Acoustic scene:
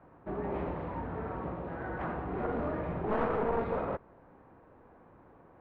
cafe